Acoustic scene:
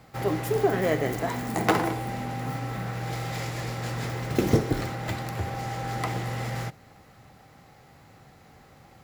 cafe